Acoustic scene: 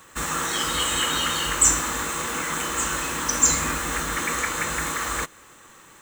park